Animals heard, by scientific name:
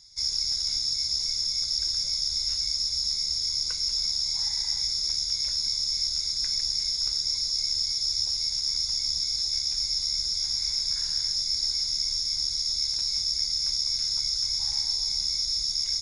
Boana albopunctata